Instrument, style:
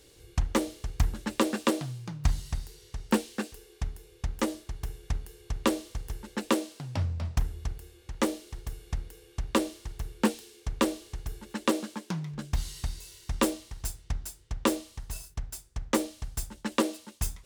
drum kit, rock